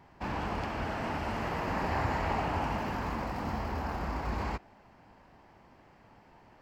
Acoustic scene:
street